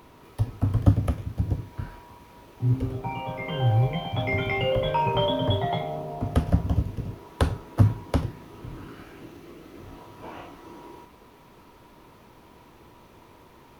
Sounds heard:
keyboard typing, phone ringing, vacuum cleaner